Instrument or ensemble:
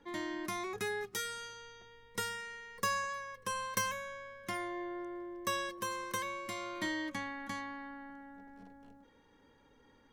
acoustic guitar